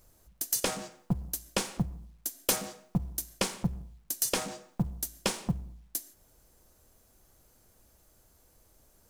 loop de bateria
bateria, de, loop